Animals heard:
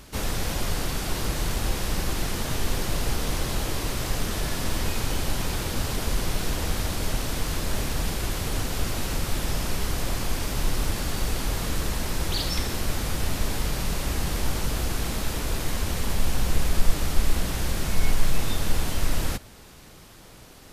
Acadian Flycatcher, Black-throated Green Warbler, Hermit Thrush